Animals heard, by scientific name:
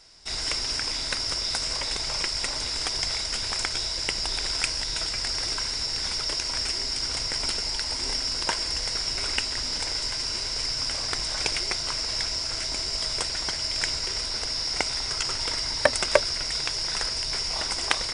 Boana lundii, Dendropsophus cruzi